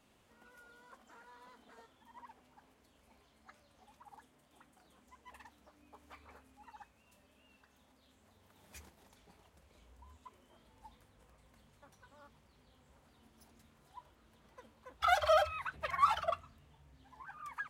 Turkeys, loud excited Shouting x3, otherwise quiet or normal, some Steps on Straw, distant Birds, Cuba, rural Area, distant Radio Music